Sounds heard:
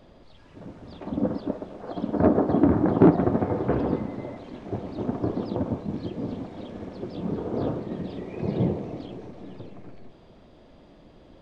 thunder, thunderstorm